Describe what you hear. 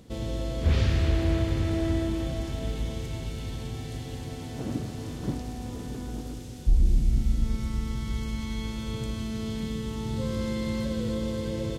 Cinemalayer rainandthunder
This sample is free for all. It's a background musical layer for puting more Feelings in your movie or game. I created this with the a Programm by MAGIX. It's royality free and good.
Cinema, Horror, Layer, Rain, Thunder